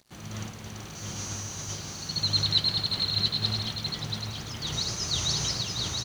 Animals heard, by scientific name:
Magicicada cassini